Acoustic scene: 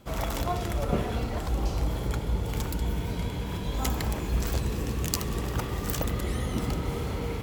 subway station